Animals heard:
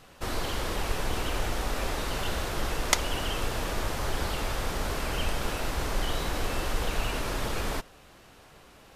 Red-eyed Vireo